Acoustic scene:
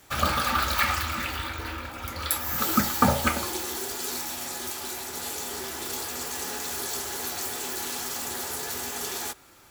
restroom